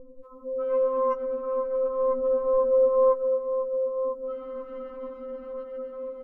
Guitar swell 1
Some guitar chords with volume pedal and fx
ambient, guitar, delay